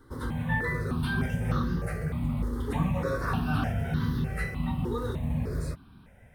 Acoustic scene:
crowded indoor